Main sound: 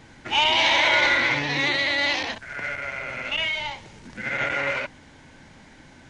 sheep or goat bleat